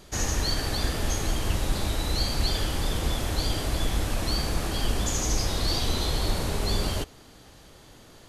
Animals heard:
American Goldfinch, Black-capped Chickadee, Eastern Wood-Pewee, Pileated Woodpecker